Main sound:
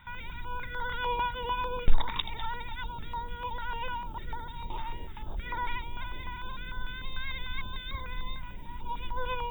mosquito